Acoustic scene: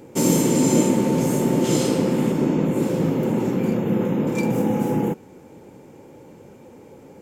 subway